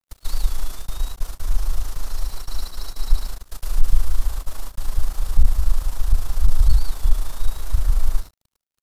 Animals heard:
Eastern Wood pewee, Pine Warbler